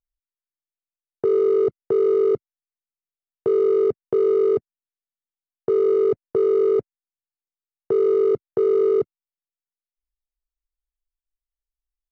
Phone Dialling
Mobile phone ringing sound, made in Sylenth
call, cell, dial, hold, mobile, notification, phone, ring, telephone, tone, vibrate